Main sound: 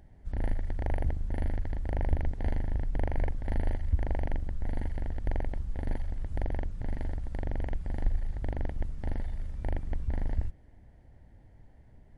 cat meow